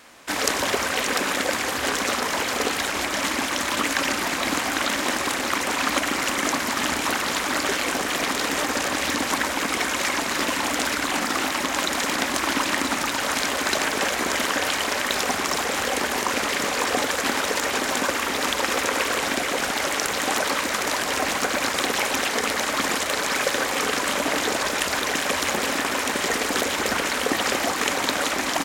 small creek
atmosphere, brook, creek, field-recording, gurgle, stream, water